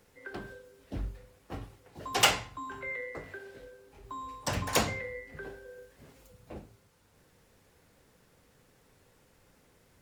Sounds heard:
door open close, footsteps, phone ringing